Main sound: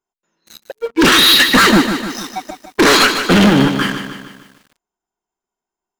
cough